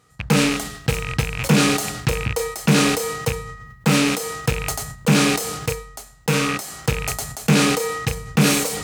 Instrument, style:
drum kit, rock